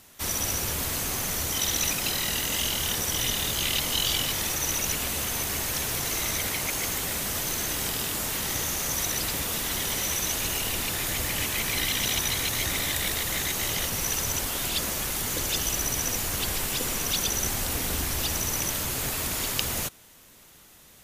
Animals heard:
African Jacana